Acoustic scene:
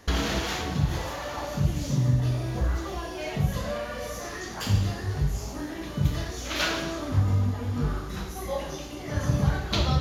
cafe